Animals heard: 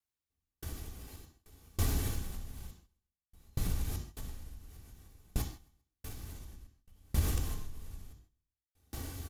Hawaii Amakihi